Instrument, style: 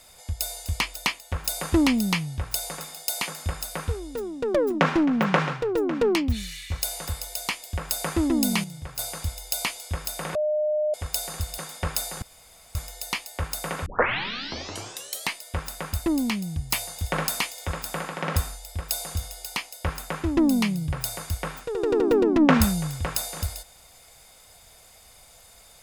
drum kit, latin